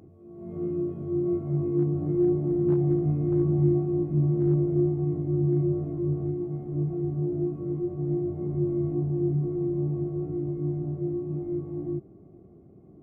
Nature Drone
Created using a small sample of natural noise and a spectral drone-maker plug in by Michael Norris